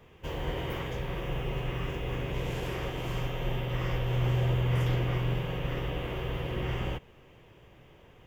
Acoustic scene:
elevator